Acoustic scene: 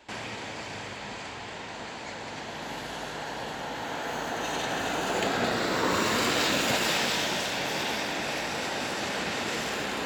street